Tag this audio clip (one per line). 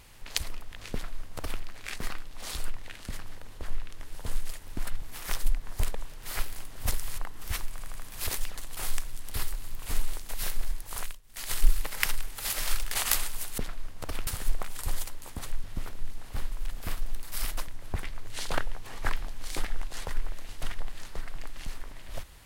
walking
ground
footsteps
steps
gravel